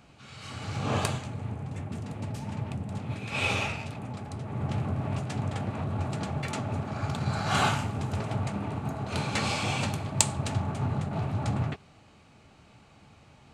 Furnace Burning
burning, stove, Furnace, ignite, fire